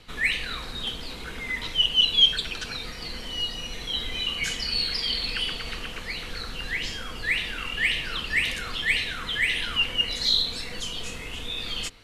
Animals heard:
Apapane, Northern Cardinal